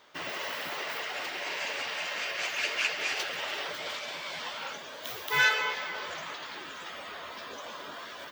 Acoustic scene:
residential area